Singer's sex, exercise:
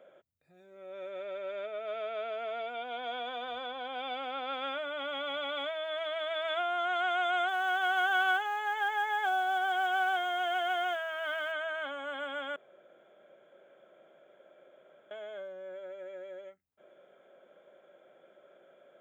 male, scales